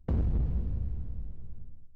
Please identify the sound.
Hard DP05
This is a heavy bass-drum suitable for hard-techno, dark-techno use. It is custom made.
kickdrum, boomer, bassdrum